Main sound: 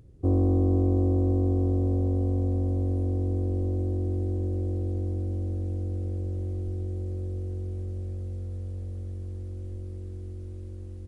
piano